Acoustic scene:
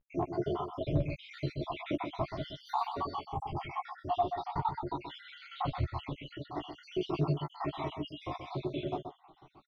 crowded indoor